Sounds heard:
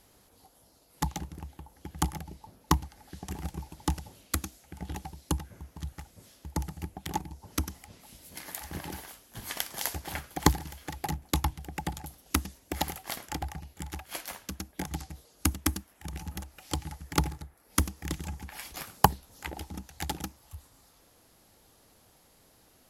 keyboard typing, running water